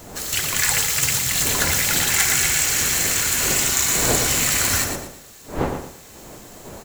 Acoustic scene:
kitchen